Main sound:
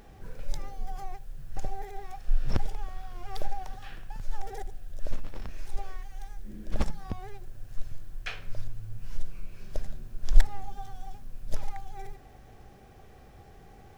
mosquito